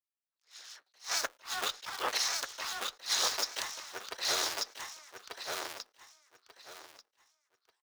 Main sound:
cough